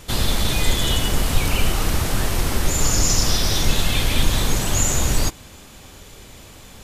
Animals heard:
Black-and-white Warbler, Black-capped Chickadee, Red-eyed Vireo, Wood Thrush